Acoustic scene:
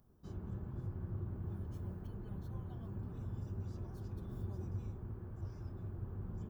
car